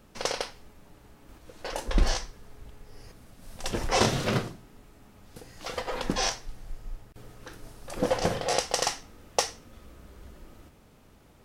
Squeaky office chair
Some foley for sitting and getting up from an old office chair.
chair, office